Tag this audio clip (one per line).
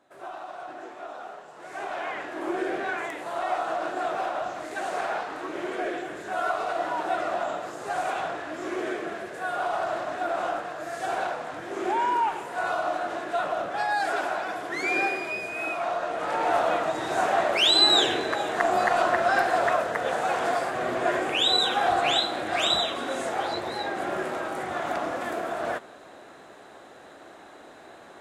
arab
crowd
field-recording
Protest
spring